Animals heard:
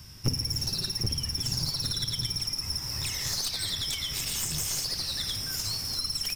Chestnut Weaver, Red-backed Scrub-Robin